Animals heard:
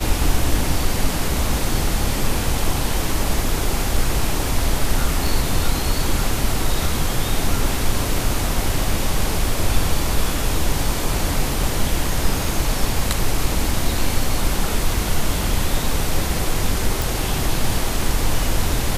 Eastern Wood pewee